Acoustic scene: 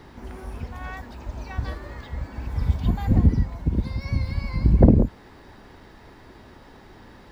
park